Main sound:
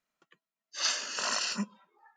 sniff